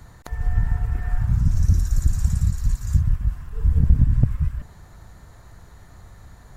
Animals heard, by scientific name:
Chorthippus biguttulus